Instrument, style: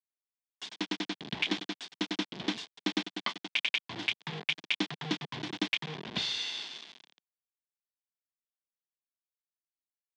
drum kit, hiphop